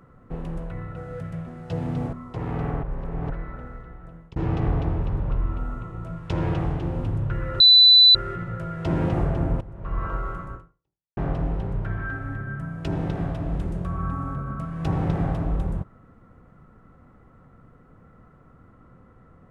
Battle - Cinematic soundtrack music atmo background
action, ambience, ambient, atmo, atmosphere, background, background-sound, Beat, Cinematic, drama, dramatic, music, phantom, sinister, soundtrack, thrill